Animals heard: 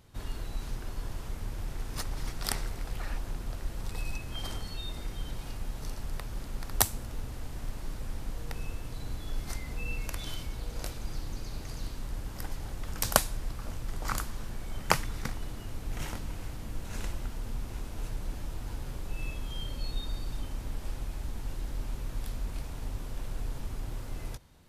Hermit Thrush, Mourning Dove, Ovenbird